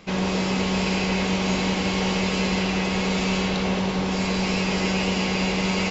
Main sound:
pump